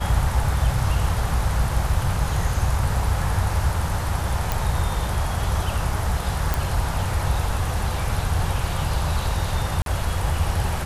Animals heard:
Black-capped Chickadee